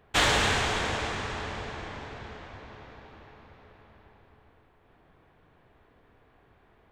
microphone + VST plugins